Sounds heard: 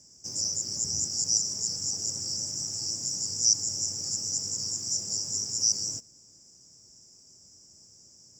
cricket, insect, wild animals, animal